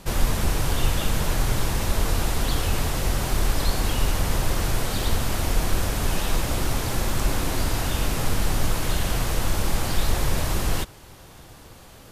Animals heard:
Red-eyed Vireo